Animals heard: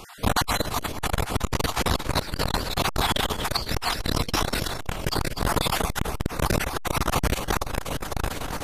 Dusky Flycatcher, MacGillivray's Warbler, Mountain Chickadee, Western Tanager